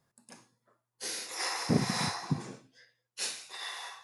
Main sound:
sniff